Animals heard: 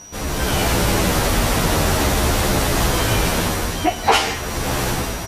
Blue Jay